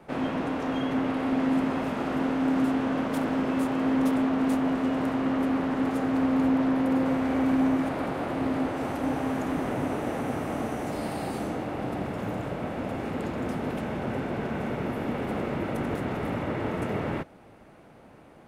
train station, train approaching and stopping
Recorded with Zoom H4N, built-in microphones at 120°